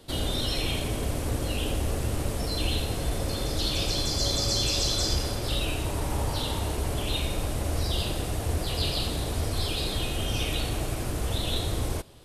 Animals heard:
Ovenbird, Red-eyed Vireo, Veery